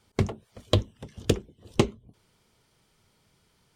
Footsteps-Stairs-Wooden-Hollow-02
This is the sound of someone walking/running up a short flight of wooden basement stairs.